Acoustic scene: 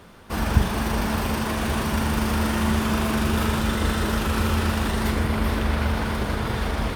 residential area